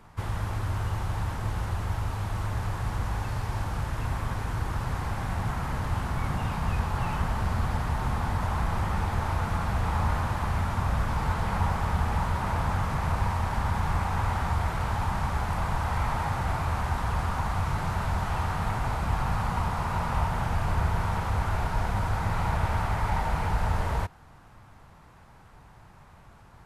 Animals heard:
Baltimore Oriole